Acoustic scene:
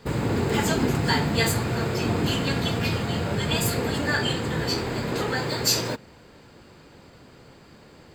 subway